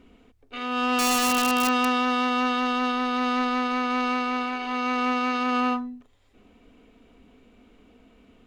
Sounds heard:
bowed string instrument, musical instrument, music